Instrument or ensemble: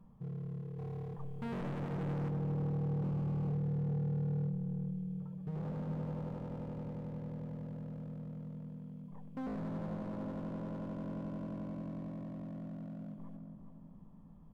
electric guitar